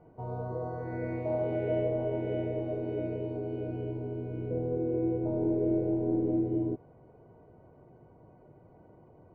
A Song From Father To Son
analog, relaxing, slow, smooth, spacey, synthesizer